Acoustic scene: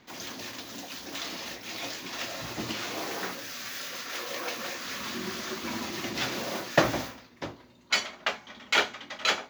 kitchen